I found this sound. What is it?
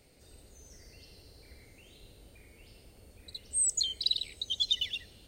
Vivanco EM35, preamp into Marantz PMD671.
rodhake, cervenka-obecna, petirrojo, erithacus-rubecula, forest, pettirosso, bird, crvendac, rodhals, rudzik, rotkehlchen, slavik-cervienka, roodborst, punarinta, pisco-de-peito-ruivo, nature, rodstrupe, rougegorge, spring, vorosbegy, field-recording, robin, birdsong